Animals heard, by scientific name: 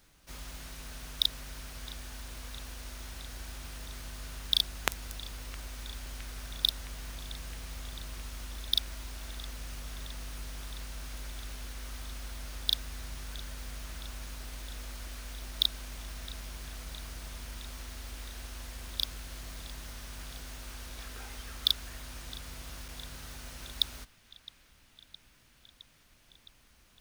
Eugryllodes pipiens